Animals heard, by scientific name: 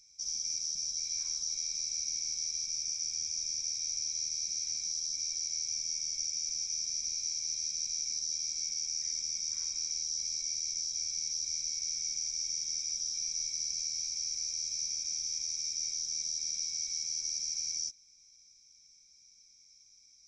Boana albopunctata